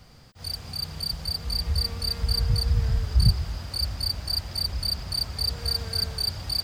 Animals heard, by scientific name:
Gryllus campestris